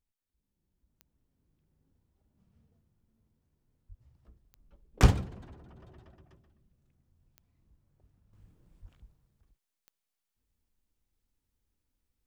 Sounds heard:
motor vehicle (road), vehicle